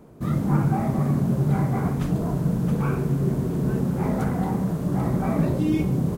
Some firework launch 1
Some firework launch recorded by SONY STEREO DICTAPHONE in Pécel, on 31st December 2011.
year, fireworks, firework, new, rocket